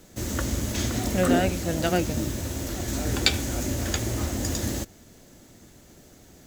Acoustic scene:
restaurant